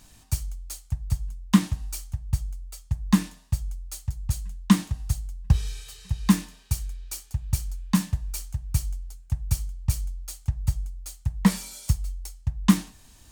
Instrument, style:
drum kit, hiphop